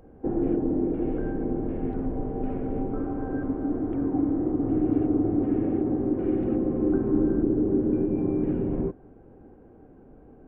Industrial sounds M/S Recording --> Processed in logic by using (Stretch/reverb/delay/spectral fft)
design, effect, fx, boom, drone, garage, horror, cinema, sound, film, woosh, hits, effects